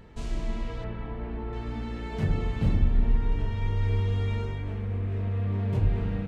Day of defeat
violin, movie, sad, orchestra, interlude, film, outro, orchestral, viola, bassoon, cello, neo-classical, filmmusic, slow, strings, finale, classical, cinematic, melancholic